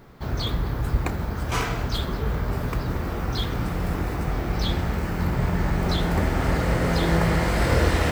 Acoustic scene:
residential area